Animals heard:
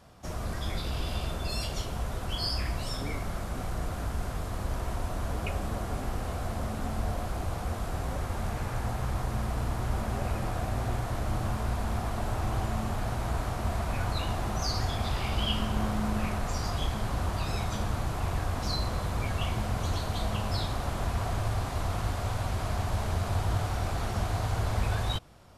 Gray Catbird